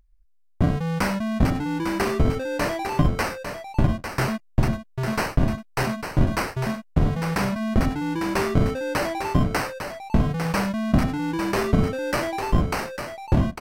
Beep Scale
This is just a weird song I put together in 1 minute. It repeats OFTEN. I made it using BeepBox.
Thanks!
Beep, Electro, Loop, Short, Techno